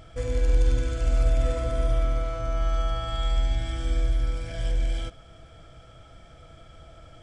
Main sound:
violin